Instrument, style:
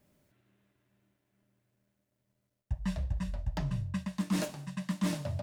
drum kit, pop